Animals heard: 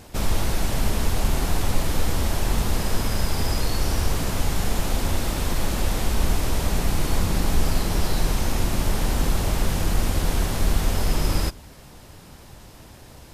Black-throated Blue Warbler, Black-throated Green Warbler